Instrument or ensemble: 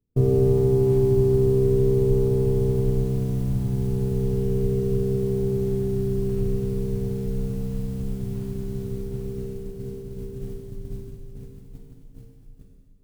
grand piano